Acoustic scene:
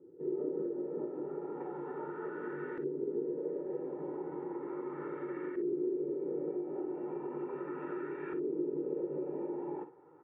subway